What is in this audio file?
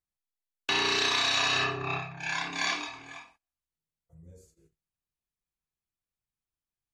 Demolition site metal pipe in concrete hole + Gravity.